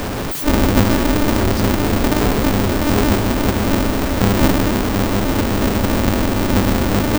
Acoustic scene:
car